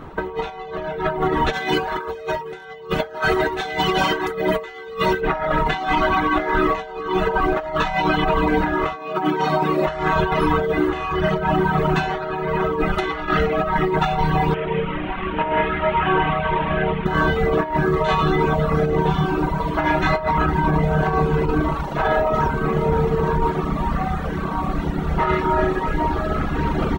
church bells
High quality mono recording of Swiss Catholic monastery bells at Einsiedeln. Recorded direct to Soundforge from microphones placed in the 2 towers, one radio mic and the other wired.
Recorded during the setup for Weltheater 2007
church, monastery